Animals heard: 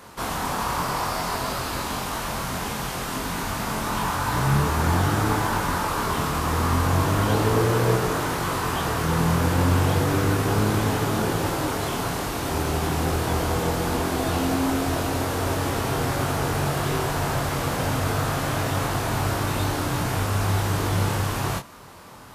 Pine Warbler, Red-eyed Vireo